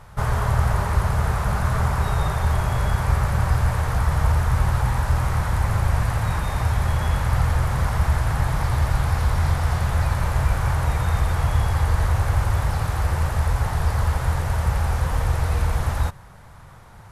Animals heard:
Black-capped Chickadee